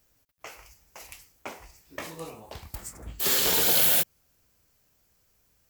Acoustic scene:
kitchen